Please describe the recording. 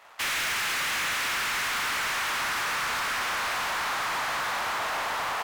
Lunar Downlifter FX 1
For house, electro, trance and many many more!
lunar, fx, downlifter